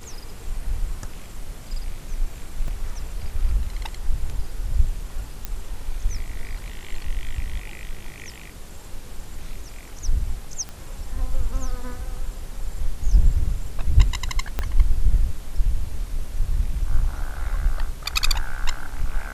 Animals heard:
Blacksmith Lapwing, Garganey